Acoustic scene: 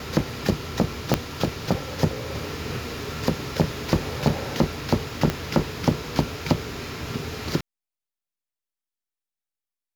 kitchen